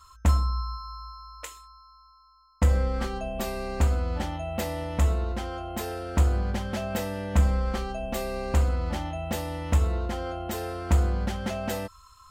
A short jingle made in Studio One with stock instruments. If you get to use it, I'd love to see the end product.
loop, melody, waltz, loopable, music-box, soft, melancholic, tune, game, music, accordion, free, nice, jingle